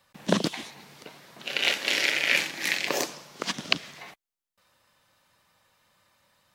MySounds GWAEtoy Carpet
TCR, recording